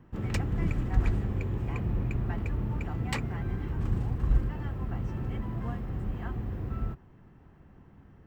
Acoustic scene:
car